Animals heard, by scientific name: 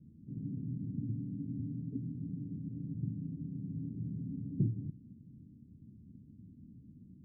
Chrysochraon dispar